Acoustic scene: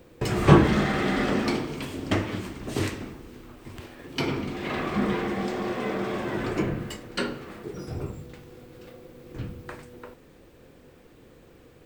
elevator